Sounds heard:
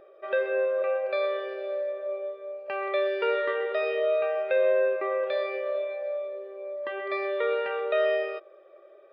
guitar, plucked string instrument, musical instrument, music